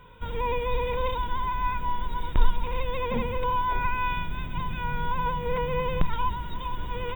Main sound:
mosquito